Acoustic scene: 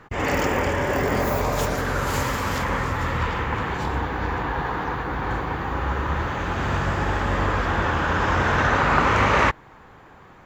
street